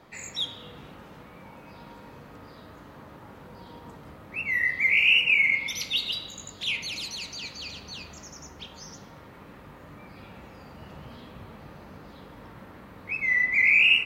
mono recording of a male blackbird making trills, city noise in background. If you pay attention you can distinguish the half-dozen 'words' the bird uses interchangeably to construct and ever-changing song. Nice! Sennheiser MKH60 into Fostex FR2LE.